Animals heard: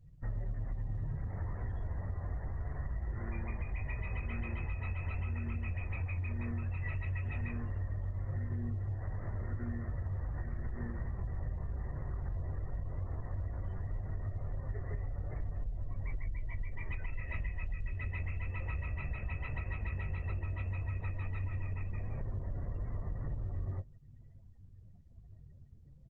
Northern Flicker, Song Sparrow